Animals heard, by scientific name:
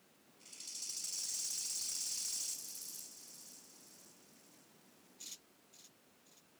Chorthippus biguttulus